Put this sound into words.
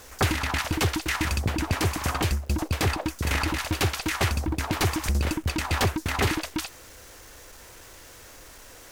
A four bar four on the floor electronic drumloop at 120 BPM created with the Aerobic ensemble within Reaktor 5 from Native Instruments. Very experimental and disturbed electro. Normalised and mastered using several plugins within Cubase SX.